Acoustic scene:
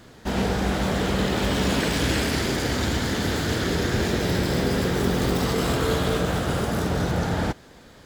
street